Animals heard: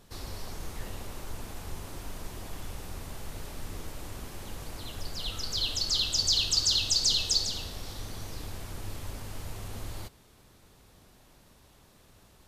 Black-throated Blue Warbler, Chestnut-sided Warbler, Ovenbird